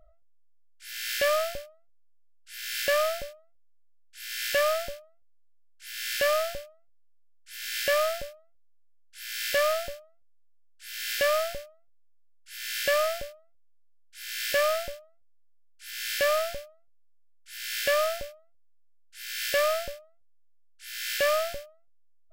Game Radar
Mixing a few bfxr sounds into a cool/cute radar signal sound.